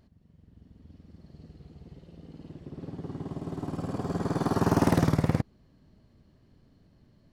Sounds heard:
motorcycle, motor vehicle (road), vehicle